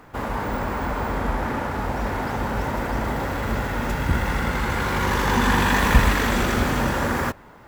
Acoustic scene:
street